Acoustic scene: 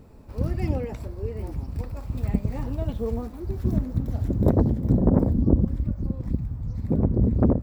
residential area